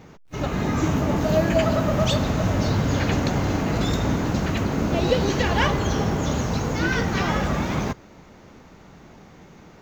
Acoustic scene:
park